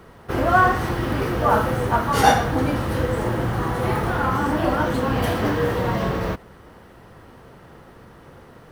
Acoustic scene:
crowded indoor